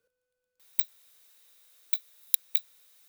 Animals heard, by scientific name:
Leptophyes laticauda